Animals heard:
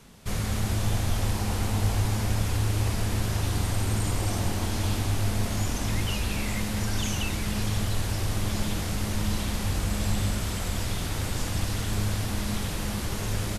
Buff-throated Saltator